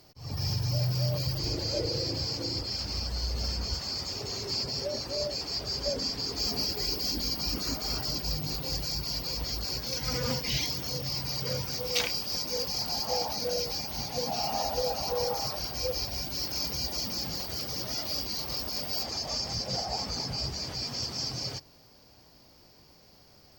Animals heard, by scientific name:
Cicada orni